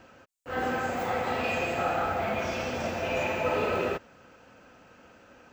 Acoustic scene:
subway station